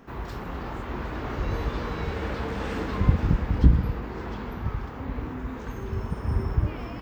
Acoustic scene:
residential area